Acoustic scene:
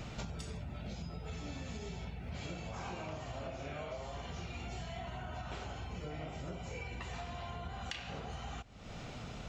restaurant